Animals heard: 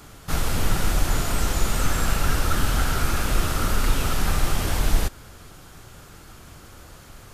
American Crow, Blackburnian Warbler